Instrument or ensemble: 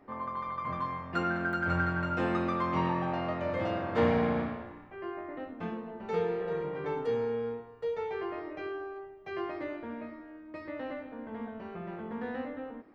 solo piano